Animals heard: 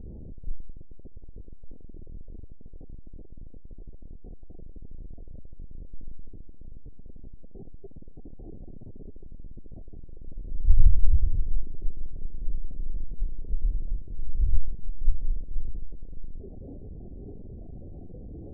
Hawaii Amakihi